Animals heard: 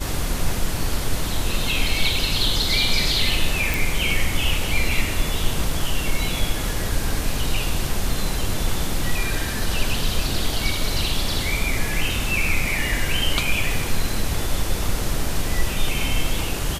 Black-capped Chickadee, Ovenbird, Rose-breasted Grosbeak, Wood Thrush